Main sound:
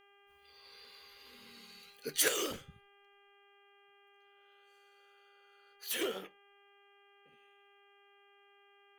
sneeze